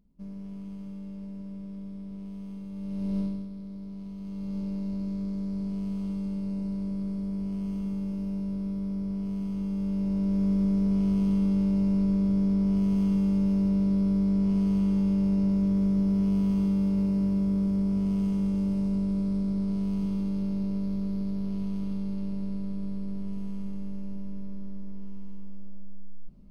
precession demo 3
60 seconds drone made with "precession", a drone generator I'm building with reaktor.